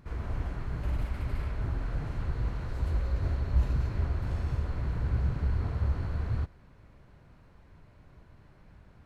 Tram Berlin
Interior of an almost empty tram in Berlin with stops, door noises
Sony PCM D100